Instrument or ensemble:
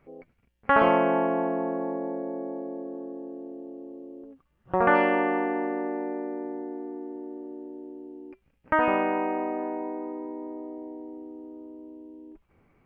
electric guitar